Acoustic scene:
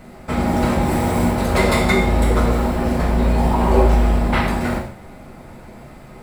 restaurant